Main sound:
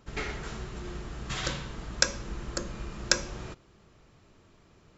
valve